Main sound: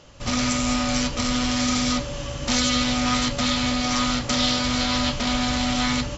slide rail